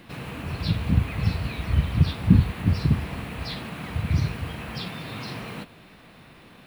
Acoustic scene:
park